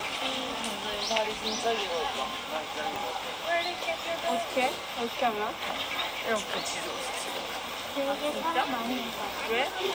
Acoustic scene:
park